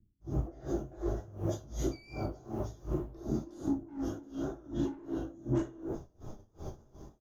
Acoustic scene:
elevator